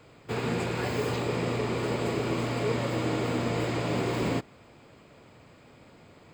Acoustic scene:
subway